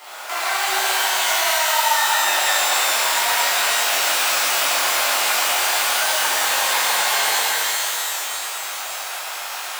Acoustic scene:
crowded indoor